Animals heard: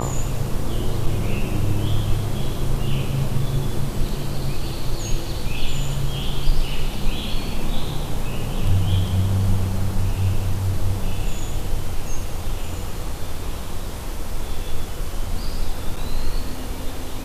Black-capped Chickadee, Brown Creeper, Eastern Wood pewee, Ovenbird, Scarlet Tanager